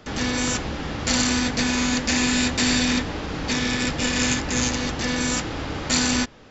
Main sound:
slide rail